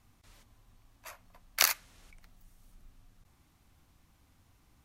Camera Shutter
Camera takes a picture